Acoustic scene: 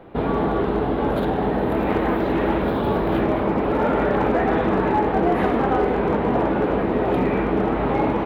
crowded indoor